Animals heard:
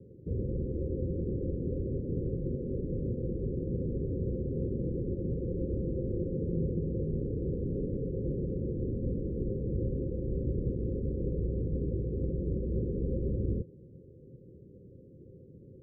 Black-throated Green Warbler, Ovenbird, Pine Warbler, Red-eyed Vireo